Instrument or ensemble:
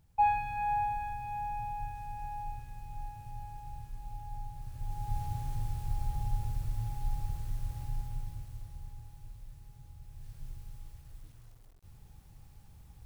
grand piano